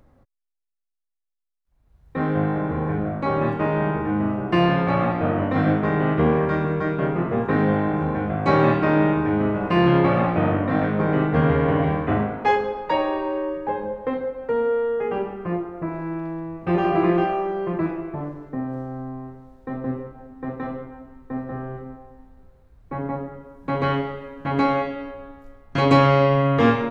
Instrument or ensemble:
solo piano